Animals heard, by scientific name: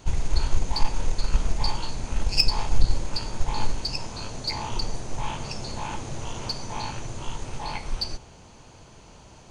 Dendropsophus minutus, Dendropsophus nanus, Pithecopus azureus, Scinax fuscovarius